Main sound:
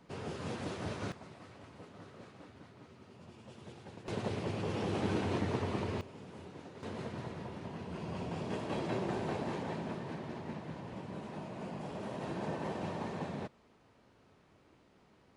bird chirp